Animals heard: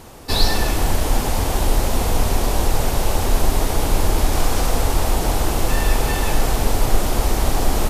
Blue Jay, Common Yellowthroat